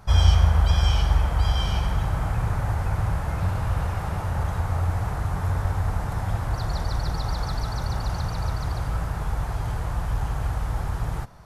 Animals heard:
Blue Jay, Swamp Sparrow